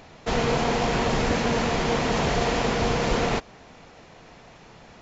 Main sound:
fan